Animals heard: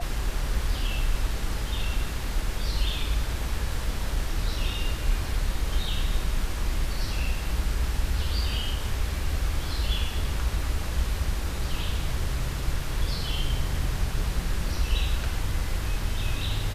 Red-eyed Vireo